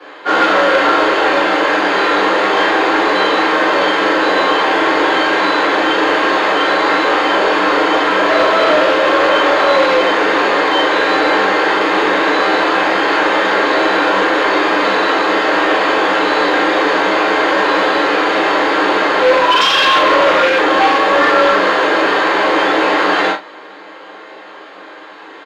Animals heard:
Common Potoo